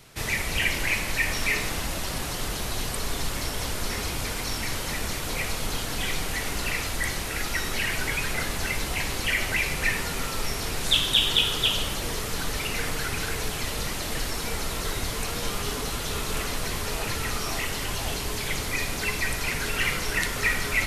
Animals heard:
Yellow-whiskered Greenbul